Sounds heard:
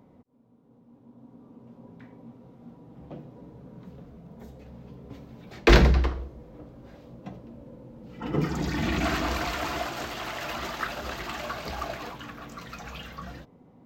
door open close, footsteps, toilet flushing